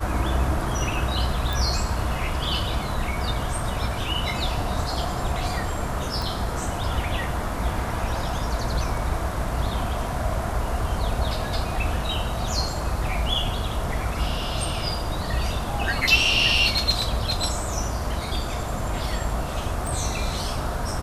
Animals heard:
Gray Catbird, Red-winged Blackbird, Yellow Warbler